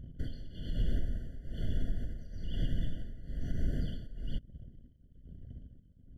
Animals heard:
Red-eyed Vireo